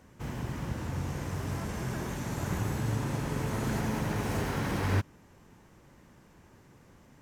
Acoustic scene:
street